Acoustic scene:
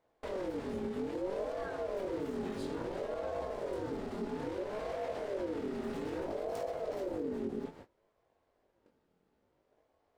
bus